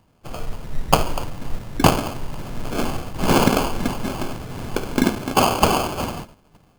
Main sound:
hammer